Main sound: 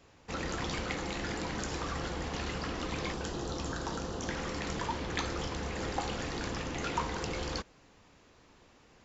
pump